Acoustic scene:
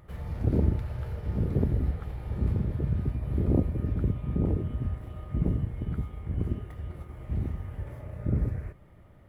residential area